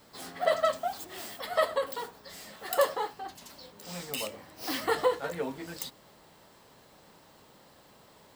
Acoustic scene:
restaurant